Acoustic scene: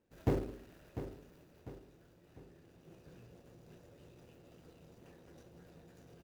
restroom